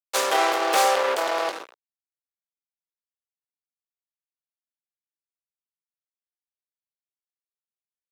An "intro" version of my instrumental "bunny hop". Has more energy than the original. Cut and crafted to be used as a sort of intro or transition music for film, documentary, podcasts, etc.